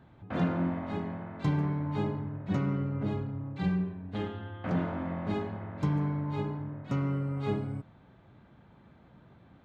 A short tune I made in GarageBand for something called Victors Crypt. I wanted to make the ground with "organic" instruments like violin, acoustic guitar and piano. But I also added a synth to get an atmosphere and spook things up. I think it could be good for something mysterious and a bit eerie. Anyway hope you like it